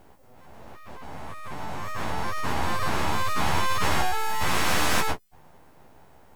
make noise 0-coast sound
creepy, cry, fx, horror, scary, screak, shriek, spooky, squeal, strange, terror, weird